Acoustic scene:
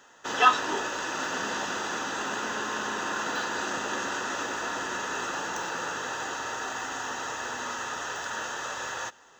bus